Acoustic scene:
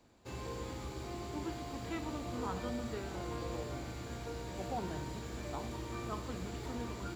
cafe